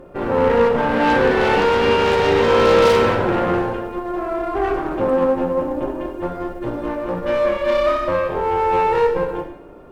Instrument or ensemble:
wind octet